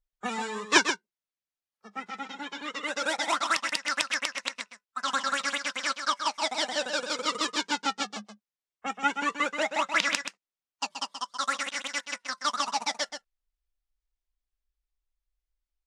I recorded my favorite odd groan toy. These are the quick random slides, some parts have the slap of the whistle hitting the end of the tube. Recorded with my Sennheiser 416 on a Tascam DR-680.